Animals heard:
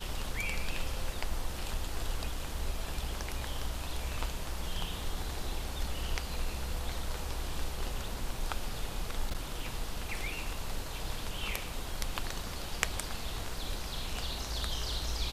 Ovenbird, Scarlet Tanager